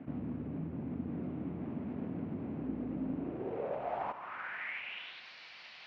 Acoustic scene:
residential area